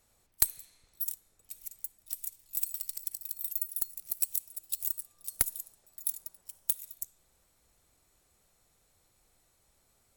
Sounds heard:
keys jangling, domestic sounds and home sounds